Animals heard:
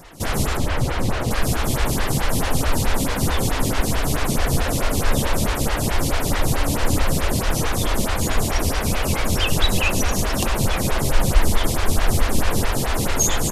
Buff-throated Saltator